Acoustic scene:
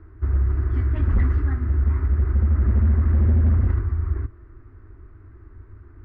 bus